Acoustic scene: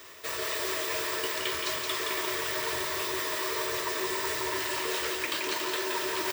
restroom